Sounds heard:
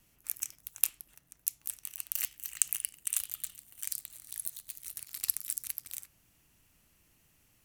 crackle